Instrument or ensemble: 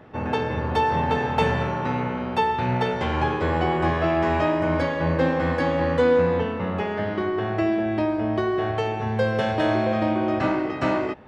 solo piano